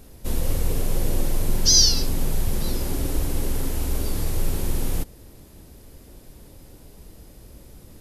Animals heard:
Hawaii Amakihi